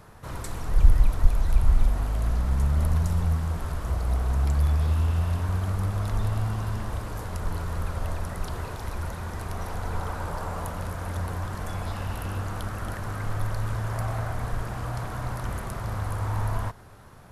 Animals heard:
Northern Cardinal, Red-winged Blackbird